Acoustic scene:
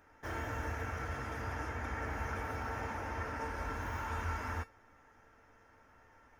street